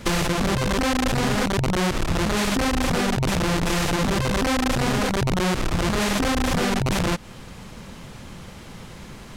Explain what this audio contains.
circuitbent Casio CTK-550 loop5
casio, sample